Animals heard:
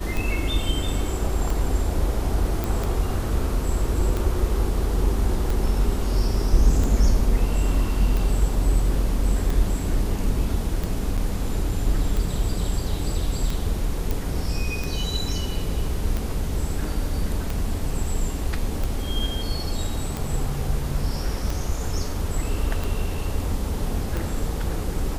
Golden-crowned Kinglet, Hermit Thrush, Northern Parula, Ovenbird, Red-winged Blackbird